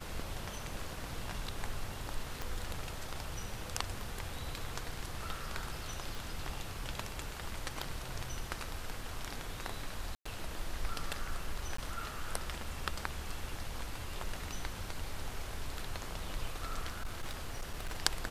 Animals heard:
American Crow